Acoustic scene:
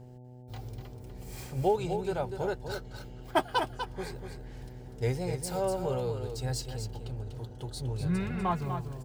car